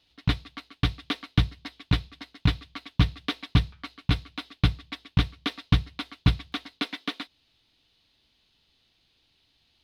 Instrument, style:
drum kit, rock